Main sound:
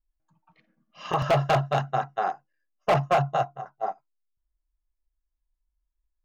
laughter